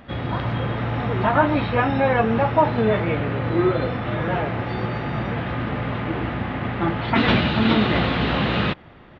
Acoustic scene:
subway